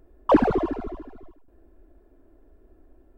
Retro, underwater explosion!
This sound can for example be triggered when a target is destroyed - you name it!
If you enjoyed the sound, please STAR, COMMENT, SPREAD THE WORD!🗣 It really helps!
blow, blow-up, bomb, boom, death, demolish, destroy, destruct, detonate, explosion, game, retro, undersea, underwater, up